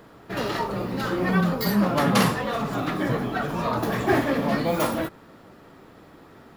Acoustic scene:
restaurant